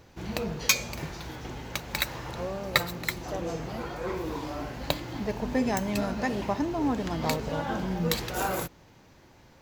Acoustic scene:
restaurant